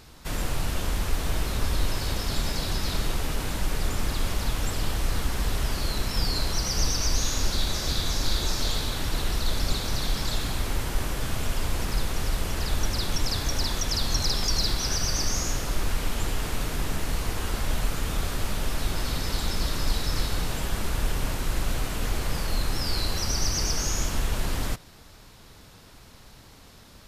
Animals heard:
Black-throated Blue Warbler, Ovenbird